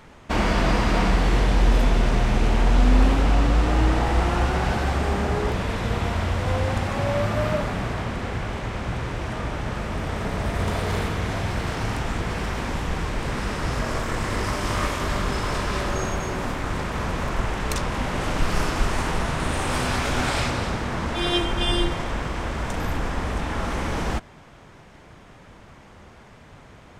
Calidoscopi19 Felip II 1
Urban Ambience Recorded at Felip II / Meridiana in April 2019 using a Zoom H-6 for Calidoscopi 2019.
Energetic, SoundMap, Traffic, Congres, Humans, Annoying, Complex, Construction, Calidoscopi19, Chaotic